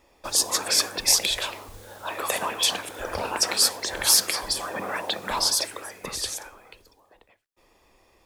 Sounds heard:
whispering, human voice